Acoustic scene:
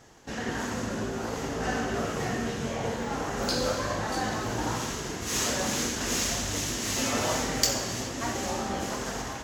subway station